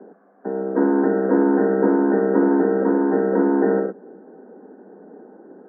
Scary Piano
Closer, Scary, Haunted, Horror, piano, Old, Creepy, Getting